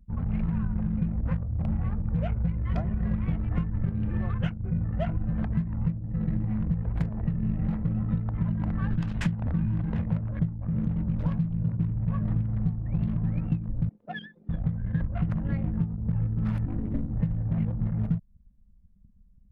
viking musicians
Went to a viking gathering in Bork, in southwest jutland. About four musicians walked around the market, while playing this very nice music. I stood about 10 m. away, in the back, so there's a little noise and chatter from bypassers and a little crowd just standing there listening.
Recorded with a Sony HI-MD walkman MZ-NH1 minidisc recorder and two WM-61A Panasonic microphones Edited in Audacity
bark, barking, crowd, dog, dogs, fieldrecording, midieval, music, musicians, outdoor, people, talk, viking, vikings